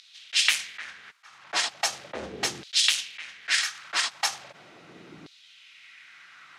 Trip Hop Devotion Beat 01
big beat, dance, funk, breaks
big, breaks, beat, funk, dance